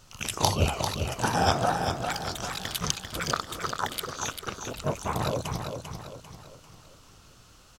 Zombies eating a corpse
splatter, horror, eating, gore, flesh, carnage, corpse, body, zombies, blood, zombie